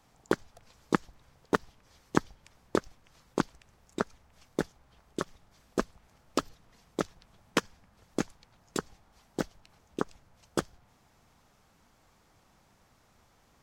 stamping on the street
stamping in lockstep on the street including some squeaky noise from the shoes